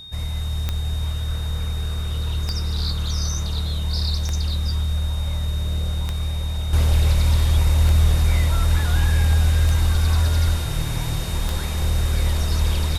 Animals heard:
Brimstone Canary